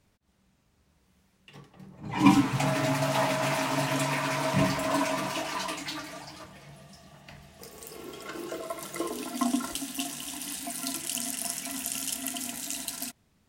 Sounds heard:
running water, toilet flushing